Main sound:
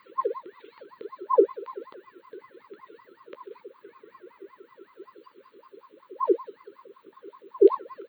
mosquito